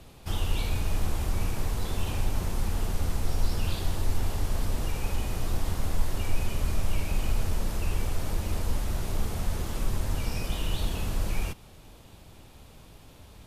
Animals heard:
American Robin, Red-eyed Vireo